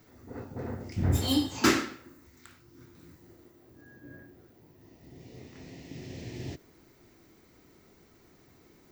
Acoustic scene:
elevator